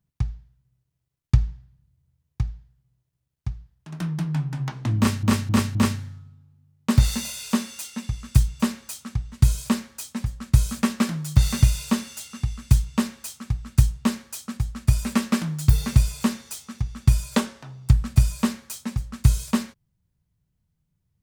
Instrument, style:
drum kit, jazz